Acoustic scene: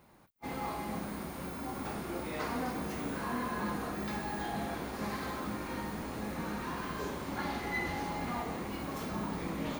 cafe